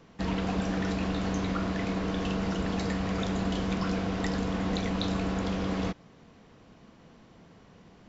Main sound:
pump